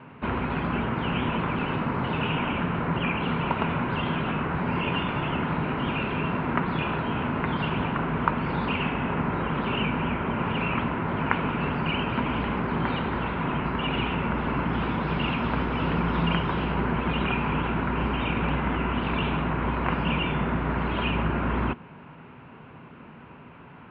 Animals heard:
Black-throated Blue Warbler, Ovenbird, Red-eyed Vireo